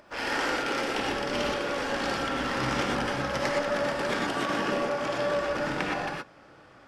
An old electric roller shutter opening. This is a small PVC shutter that is installed at a French window door at my house. The shutter has about 2.1m high by 1.2m wide (the size of the window). Notice that the motor is really making an effort to pull the shutter.
electric, open, window, roller, shutter, old